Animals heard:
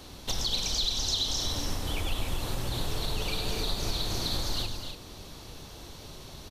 Ovenbird, Red-eyed Vireo